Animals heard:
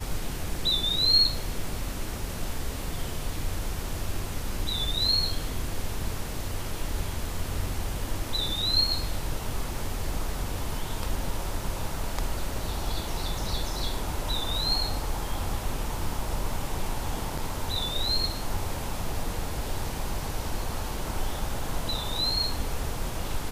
Blue-headed Vireo, Eastern Wood pewee, Ovenbird